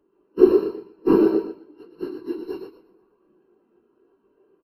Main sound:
sniff